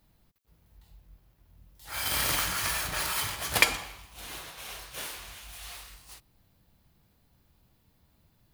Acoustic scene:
restroom